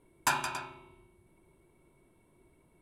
steel bench hit.8
One school steel bench one drumstick and h4n zoom.